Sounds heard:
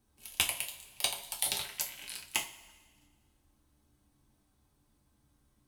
wood